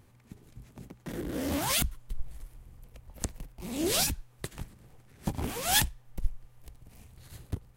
noise of the zipper
AudioTechnica AT3035, Zoom H4n
crackle, zipper, zipper-noise